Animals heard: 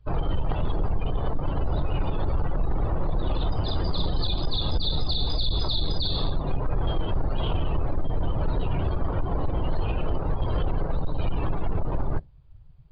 Ovenbird, Red-eyed Vireo